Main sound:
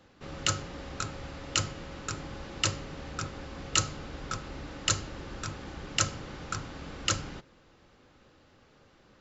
valve